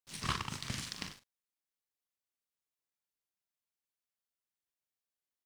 eaten paper
short and little effected sound of crunched paper
crunchy, folding, paper